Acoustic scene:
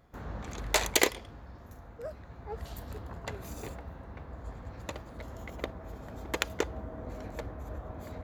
street